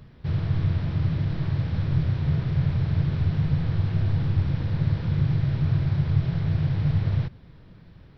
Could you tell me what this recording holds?
Gust of Wind 8
Processed wind noise.
I slowed it down in Audacity.
air, ambience, blow, wind